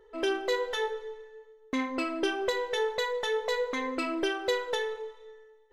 Tropical loop 1
Tropical style melody which can be looped.